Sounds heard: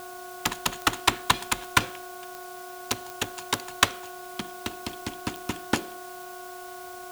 computer keyboard, typing, domestic sounds and home sounds